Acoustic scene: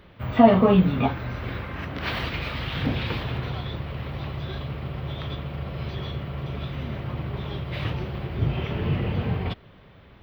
bus